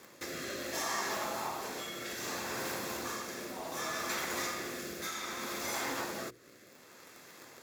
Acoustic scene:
restaurant